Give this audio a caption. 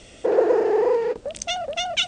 Our cat can make funny noises when she's happy. She meows and purrs at the same time it seems. I put all the sound snippets after one another.